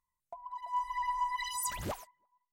HITS & DRONES 28
Fx, broadcasting, Sound